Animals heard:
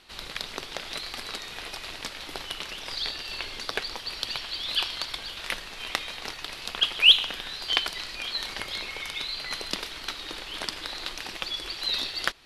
Apapane, Hawaii Amakihi, Iiwi